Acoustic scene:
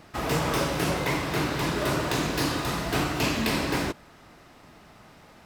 cafe